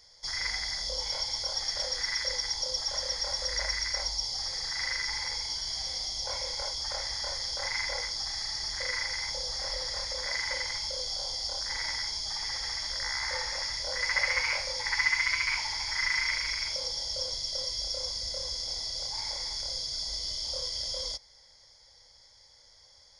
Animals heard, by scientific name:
Boana albopunctata, Boana lundii